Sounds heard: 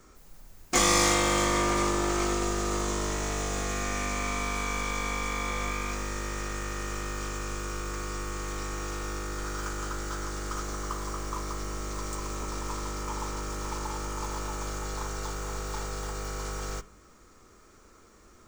coffee machine